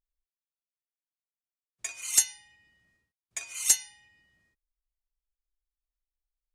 metal scrape02
Knife, Metal, Scrape, Sharp, Sword